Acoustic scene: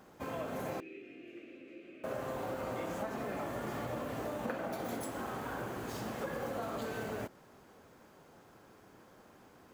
cafe